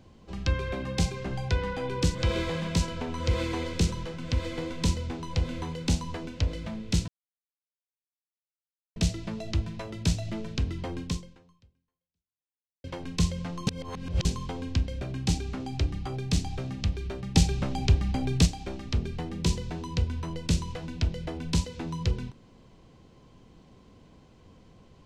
Tecno pop base and guitar.
Synths:Ableton live,Silenth1,Kontakt.
acoustic, base, chord, clean, electric, guitar, loop, metal, original, pop, quantized, rhythm, synth-bass, Tecno, track